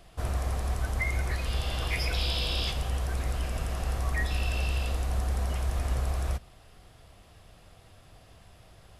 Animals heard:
Red-winged Blackbird